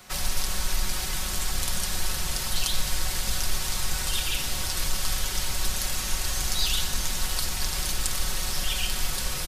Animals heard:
Red-eyed Vireo